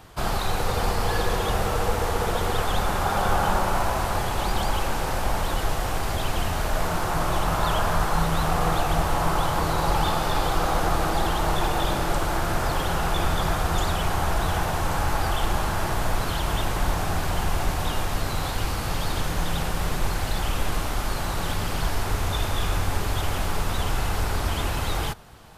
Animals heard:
Black-throated Blue Warbler, Red-eyed Vireo